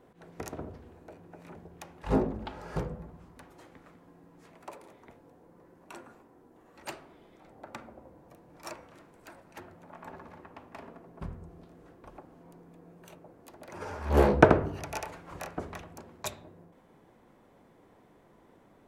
Near Door 1 (Slow)
Sound of a wooden door open and close from a close distance. Slow version.
close, closing, creak, door, near, open, slow, wood